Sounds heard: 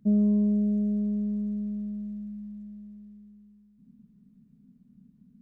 bass guitar, guitar, plucked string instrument, musical instrument, music